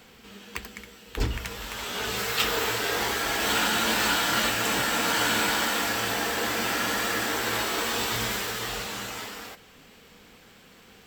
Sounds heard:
door open close, keyboard typing, vacuum cleaner